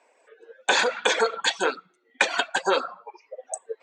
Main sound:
cough